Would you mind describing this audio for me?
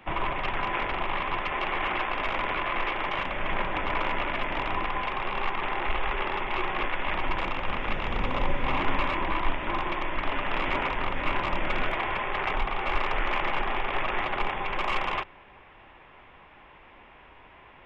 This is a combination I put together for a nuclear holocaust themed sleep video I did that mostly features the sound of a Geiger counter, radio static, and wind. I tried to pull sounds together that gave a real post-apocalyptic ambience.